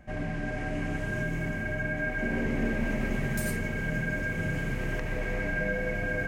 Abadoned Cave Factory Atmo Background
Movie, Cave, Film, Atmo, Atmosphere, Sci-Fi, Horror, Abadoned, Factory, Cinematic, Thriller, Dark, Ambient, Background, Drone